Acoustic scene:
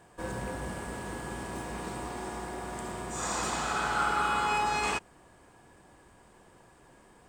subway station